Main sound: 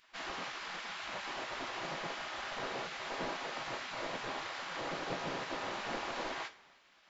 fan